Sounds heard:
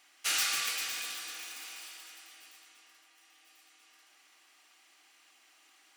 hi-hat, cymbal, percussion, musical instrument, music